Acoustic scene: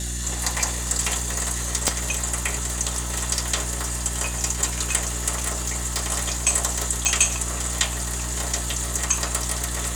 kitchen